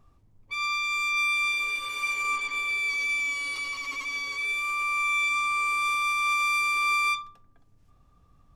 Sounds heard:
bowed string instrument, musical instrument, music